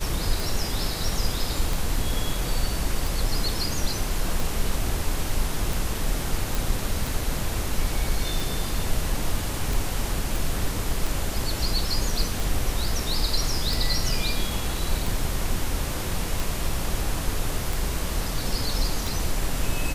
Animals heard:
Common Yellowthroat, Golden-crowned Kinglet, Hermit Thrush, Magnolia Warbler